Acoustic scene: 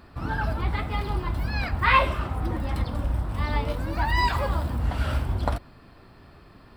park